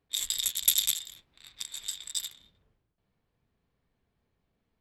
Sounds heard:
rattle